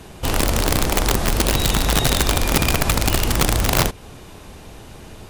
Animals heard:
Blue Jay, Red-eyed Vireo